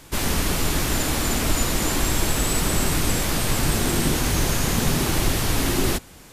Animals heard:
Golden-crowned Kinglet